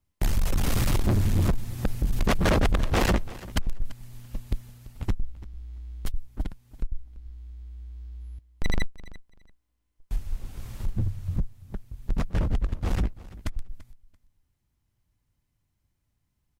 Diferentes ruidos electromagnéticos. Various electromagnetic noises.